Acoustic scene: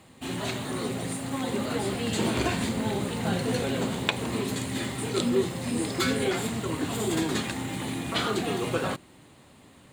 crowded indoor